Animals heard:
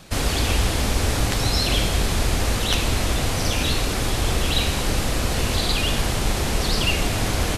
Red-eyed Vireo